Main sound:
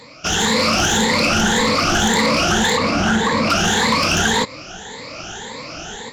pump